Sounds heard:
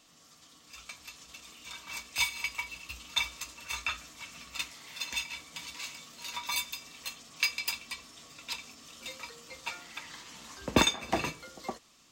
cutlery dishes, phone ringing, running water